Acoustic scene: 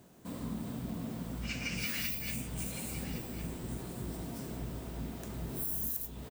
park